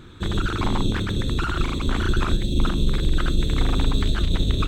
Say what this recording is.
Sounds that I recorded from machines such as tyre alignments, hydraulic presses, drill presses, air compressors etc. I then processed them in ProTools with time-compression-expansion, reverberation, delays & other flavours. I think I was really into David Lynch films in 2007 when I made these...
field, processed, recording